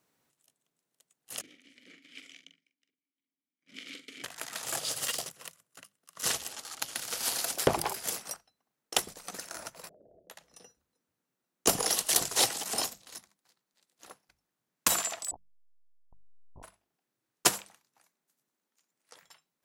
A brick is dropped 5ft into glass on a cement floor. The brick is then ground against the glass